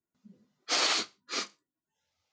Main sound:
sniff